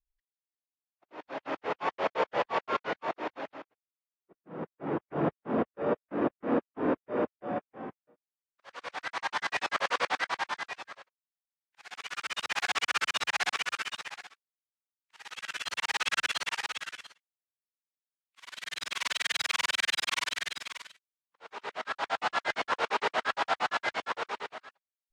Transformation Morphing
Could be use in a transformation or morph.